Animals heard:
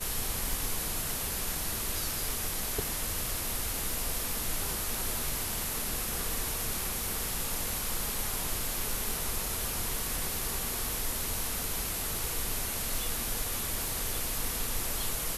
Hawaii Amakihi